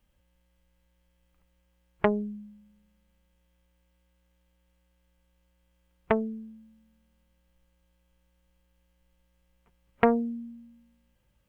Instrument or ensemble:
electric guitar